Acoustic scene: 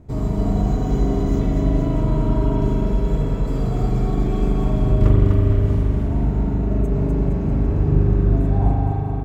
car